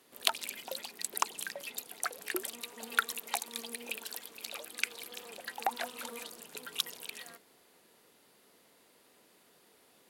Medium Speed Dropping Water
Single Small Fountain recording, with Zoom H4